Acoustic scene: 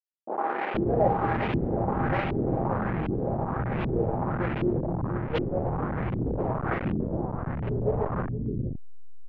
subway